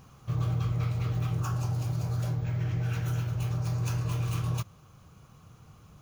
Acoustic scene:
restroom